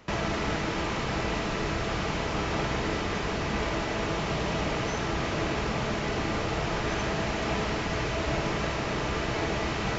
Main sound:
fan